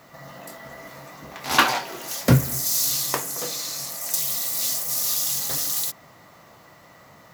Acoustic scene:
restroom